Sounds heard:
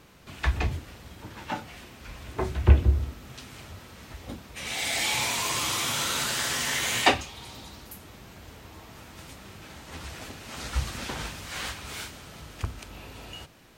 cutlery dishes, footsteps, running water, wardrobe drawer open close